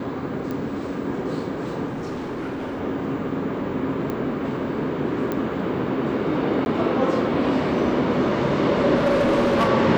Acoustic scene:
subway station